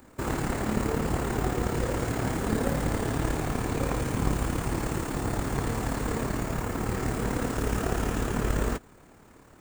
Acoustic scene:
street